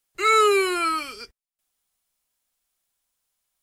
screaming male effort
Male Screaming (Effort)
Screaming, Effort, Home, Esfuerzo, Esfor, Cridant, Gritando, Hombre, Scream, Crit, 666moviescreams, Male, Grito